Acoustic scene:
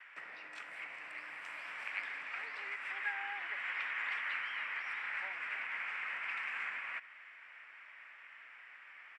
residential area